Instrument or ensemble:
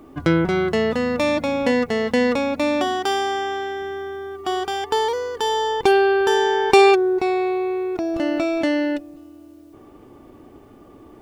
acoustic guitar